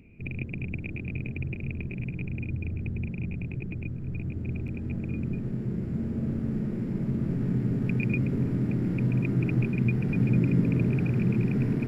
dark-ambient-layered-atmosphere
Dark drony ambience
isolation, suspense, creepy, void, drone, deep, arctic, ambience, dark